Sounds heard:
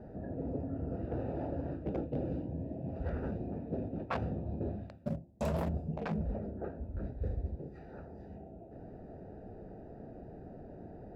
door open close